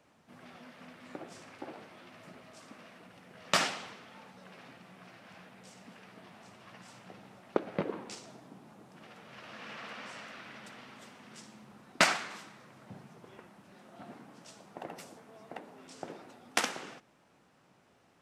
Sorry, no cheering crowds. Just crowd chatter and fireworks outside recorded with my iPhone. Time recorded: ~9:00 PM. Just wanted to get some firework sounds. Happy new year from Hawaii.